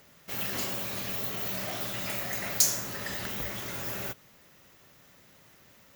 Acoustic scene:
restroom